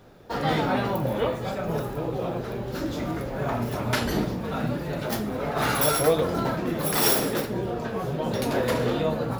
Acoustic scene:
restaurant